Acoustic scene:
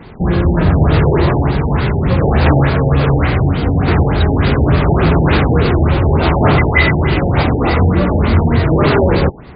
restaurant